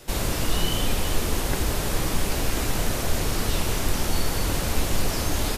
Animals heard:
Black-throated Green Warbler